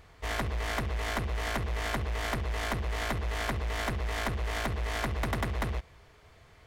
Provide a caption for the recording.
xKicks - We Satan
There are plenty of new xKicks still sitting on my computer here… and i mean tens of thousands of now-HQ distorted kicks just waiting to be released for free.
kick, techno, kickdrum, beat, hard, drum, hardstyle, distorted, bass, gabber, hardcore, bass-drum, distortion, bassdrum